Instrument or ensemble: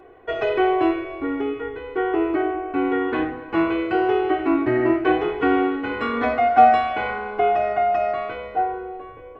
solo piano